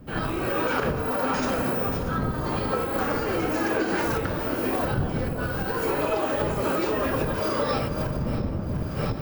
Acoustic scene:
crowded indoor